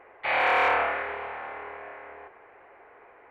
Dark Electric
Unique sound made in FL Studio!!!!!!!